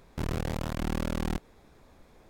APC-BassLoop1
glitch, drone, Lo-Fi, Atari-Punk-Console, noise, diy, APC